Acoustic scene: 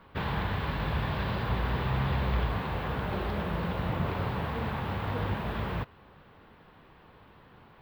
residential area